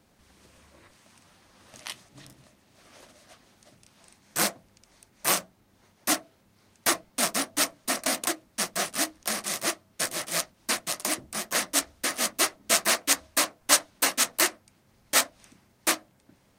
Cuaderno Espiral
book, cuaderno, cumbia, Espiral